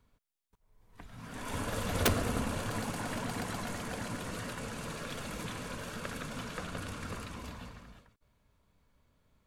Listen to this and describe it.
Sound of household chores.
chores, CZ, Czech, household, Pansk, Panska